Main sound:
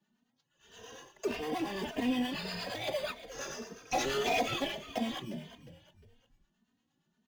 cough